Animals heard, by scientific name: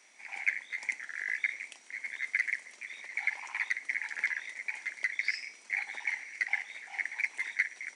Boana raniceps, Dendropsophus minutus